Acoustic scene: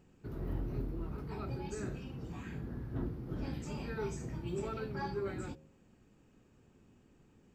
subway